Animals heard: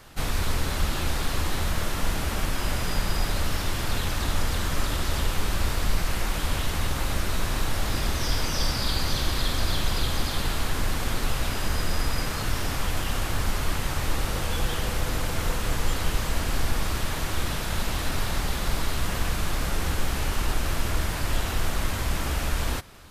Black-throated Green Warbler, Louisiana Waterthrush, Ovenbird